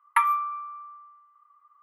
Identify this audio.
childs-toy cracktoy crank-toy metal musicbox toy
cracktoy, crank-toy, toy, metal, childs-toy, musicbox